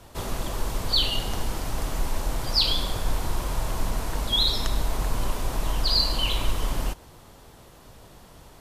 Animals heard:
American Robin, Blue-headed Vireo, Yellow-bellied Sapsucker